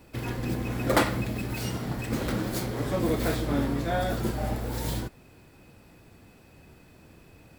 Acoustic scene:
crowded indoor